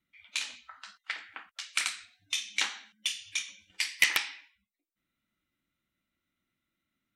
hugues virlogeux01
recorded with a headet
typologie de pierre schaeffer: V'
timbre: rêche
dynamique: attaque agressive, fin plus douce et plus longue
profile de masse normalisation
shaking, knifes